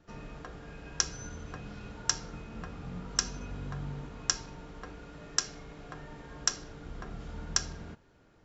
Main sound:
valve